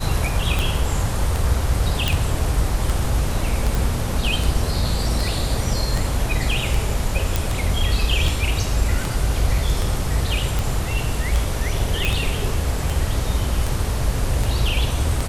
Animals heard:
Common Yellowthroat, Gray Catbird, Red-eyed Vireo